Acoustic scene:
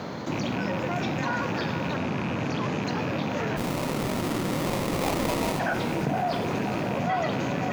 park